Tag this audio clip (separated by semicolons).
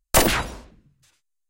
lazers; sci-fi; weapons